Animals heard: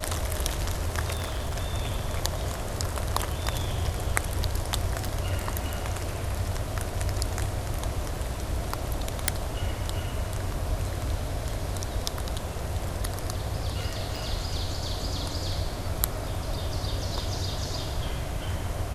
Blue Jay, Ovenbird, Red-bellied Woodpecker